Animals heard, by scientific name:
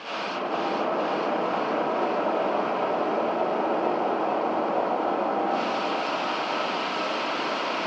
Phaneroptera nana